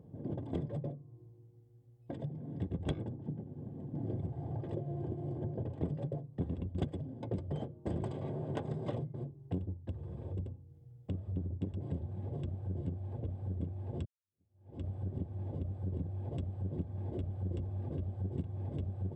Contact mic on a printer. Printing a test page.